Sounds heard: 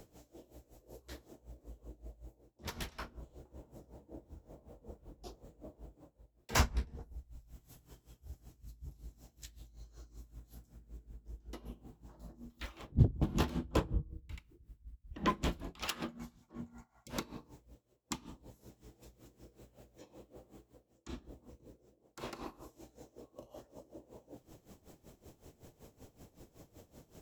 door open close, footsteps, light switch